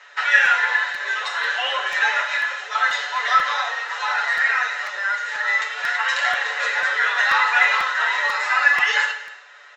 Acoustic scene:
crowded indoor